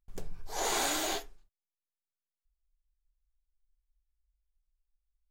Cat hiss #4
A cat hissing
anger, angry, animal, cat, hard, load, per, scared, scary, scream, screaming, shout, shouting, yell, yelling